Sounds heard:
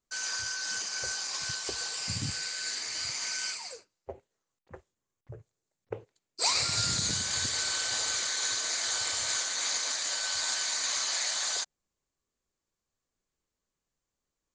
footsteps, vacuum cleaner